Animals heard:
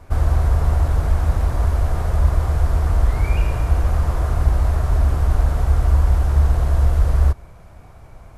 Great Crested Flycatcher